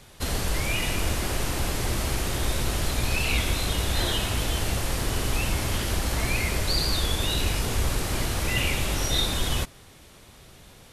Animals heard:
Eastern Wood-Pewee, Great Crested Flycatcher, Veery